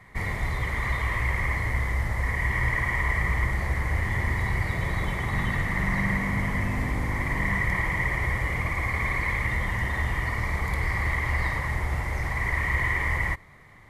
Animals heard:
Eastern Wood-Pewee, Gray Catbird, Veery